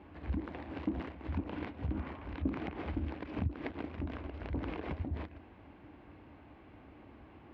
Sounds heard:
footsteps